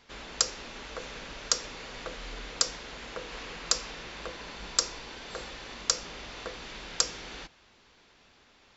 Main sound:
valve